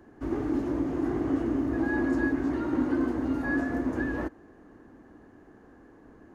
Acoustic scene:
subway